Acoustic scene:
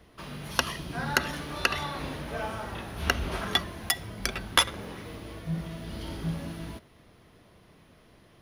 restaurant